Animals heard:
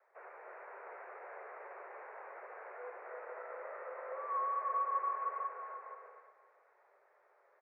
Common Potoo